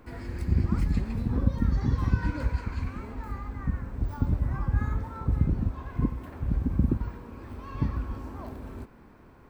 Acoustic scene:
park